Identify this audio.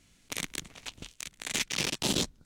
Opening a cardboard lock which was fastened on a textile
cloth, textile, fabric, clothing, clothes